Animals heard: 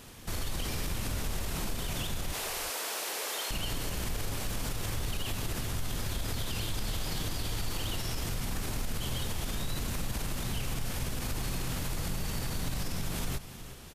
Black-throated Green Warbler, Eastern Wood pewee, Ovenbird, Red-eyed Vireo